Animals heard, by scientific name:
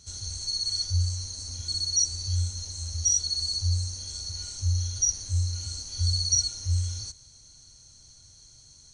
Scinax alter